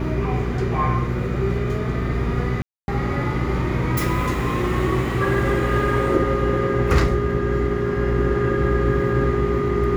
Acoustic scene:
subway